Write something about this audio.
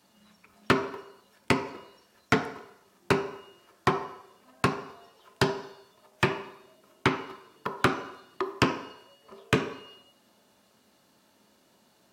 Basket Ball loop
This is a sound of a basket ball play. I've recorded it for no purpose! Just for fun...
basketball, birds, playing, singing